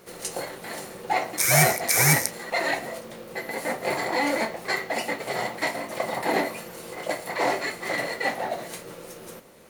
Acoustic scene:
kitchen